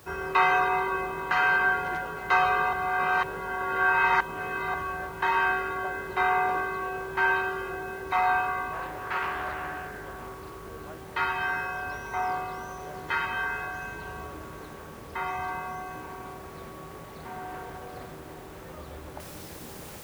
07.05.2016: recorded between 17.00 and 19.00. On Walls of Dubrovnik (Old Grad) in Croatia. Ambience of the Old Port/Harbour (birds, boat signal, chuch bells). At the end wedding fireworks. No processing (recorder martantz pmd620mkii + shure vp88).